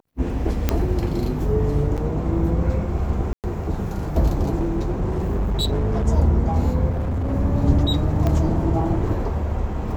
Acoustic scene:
bus